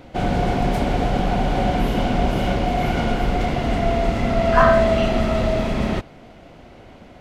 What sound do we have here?
Vaunussa äänimerkki, signaali, 3 x piip, ovet kiinni, lähtö, ajoa, kulutus, tulo asemalle, ulos vaunusta, ovet, äänimerkki, juna lähtee ja etääntyy.
Äänitetty / Rec: Zoom H2, internal mic
Paikka/Place: Suomi / Finland / Helsinki
Aika/Date: 04.03.2014